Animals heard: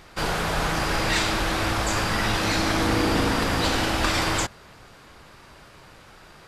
Crimson-fronted Parakeet, Rufous-capped Warbler